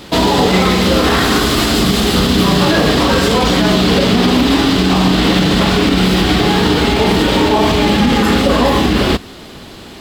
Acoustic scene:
restaurant